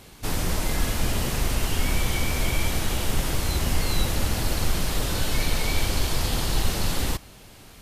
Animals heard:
Black-throated Blue Warbler, Ovenbird, Tufted Titmouse